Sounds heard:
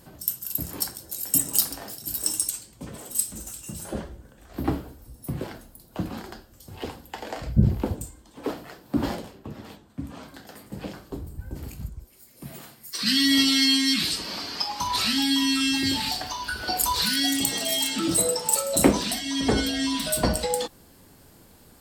footsteps, keychain, phone ringing